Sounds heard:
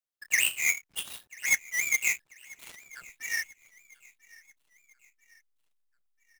bird, wild animals, animal